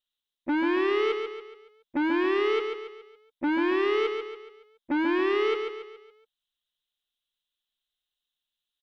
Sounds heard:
alarm